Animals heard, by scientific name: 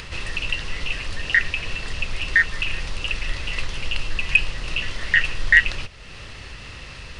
Boana bischoffi, Sphaenorhynchus surdus